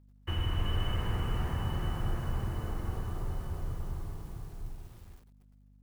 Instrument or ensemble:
grand piano